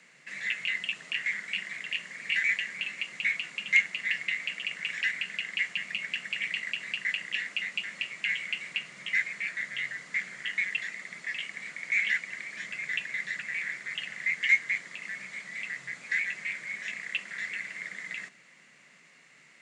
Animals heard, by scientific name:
Boana bischoffi, Sphaenorhynchus surdus